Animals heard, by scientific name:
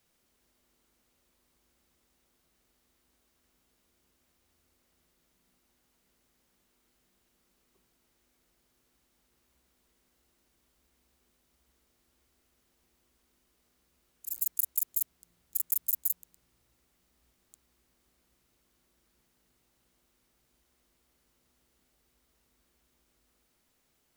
Sepiana sepium